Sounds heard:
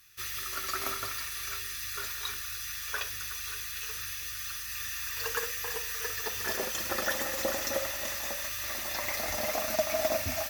running water